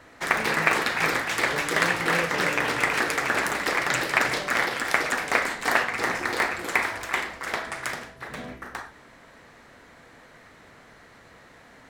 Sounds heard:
applause, human group actions